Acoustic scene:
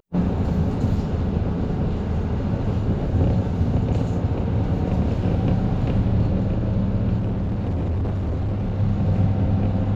bus